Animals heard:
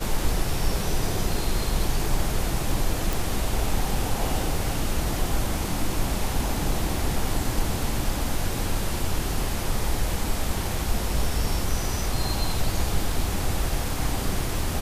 Black-throated Green Warbler